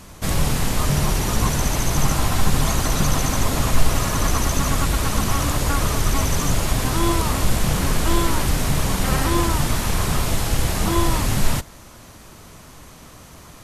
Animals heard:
Egyptian Goose